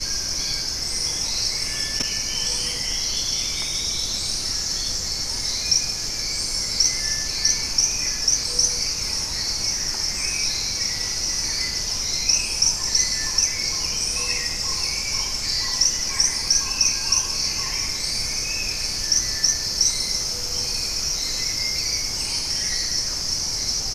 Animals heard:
Amazonian Trogon, Collared Trogon, Dusky-throated Antshrike, Hauxwell's Thrush, Purple-throated Fruitcrow, Spot-winged Antshrike, unidentified bird